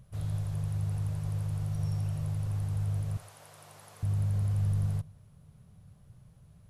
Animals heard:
Red-winged Blackbird